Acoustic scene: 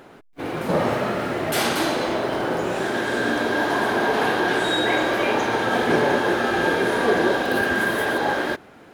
subway station